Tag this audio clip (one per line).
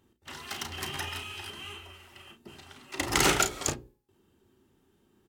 cassette
eject
recorder
tape
video
videocassette
videorecorder